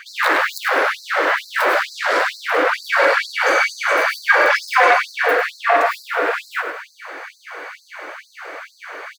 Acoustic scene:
subway station